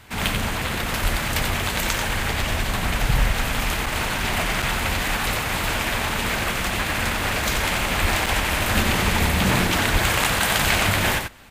rain and thunder in town2
Heavy raindrops and distant thunders recorded on my veranda with some street noise in Cologne in July 2006. Unfortunately there is a constant beep at about 8700 hz. OKM Binaurals to Marantz PMD671.
rain, water, nature, town, street, drop, field-recording, weather, thunder